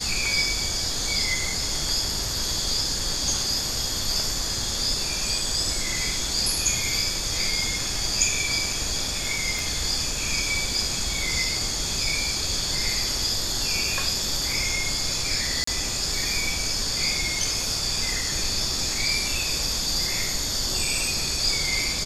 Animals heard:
Hauxwell's Thrush, unidentified bird